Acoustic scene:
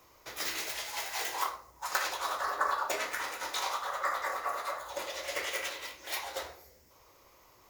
restroom